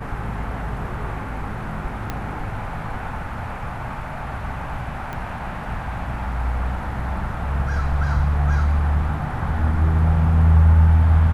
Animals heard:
American Crow